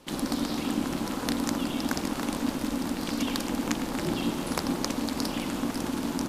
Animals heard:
Ovenbird, Red-eyed Vireo